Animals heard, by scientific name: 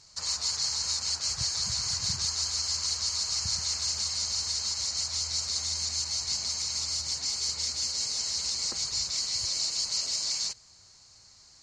Cicada orni